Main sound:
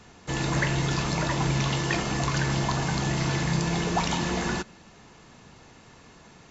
pump